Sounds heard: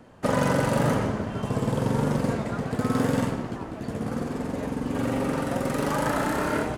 motorcycle, motor vehicle (road), vehicle